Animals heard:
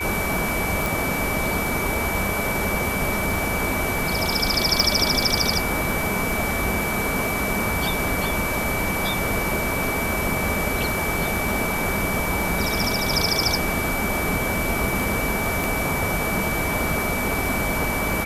Dark-eyed Junco, Gray-crowned Rosy-Finch